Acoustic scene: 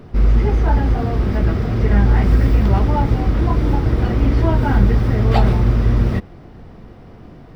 bus